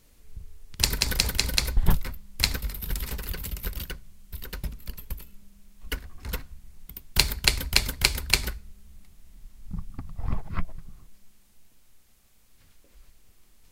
Raw sound of some strikes on old typewriter
Thank you for your downloads <3
You can buy me coffee here <3
synthesizer, singlehit, writer, synthesized, singlebeat, thud, short, techno, bell, sample, typewriter, thuds, trance, strikes, hit, strike, loud, raw, old, house, sound-museum, single, type, typing, Audio, oneshot, office